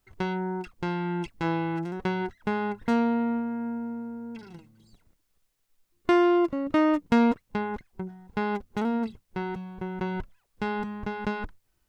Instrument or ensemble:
acoustic guitar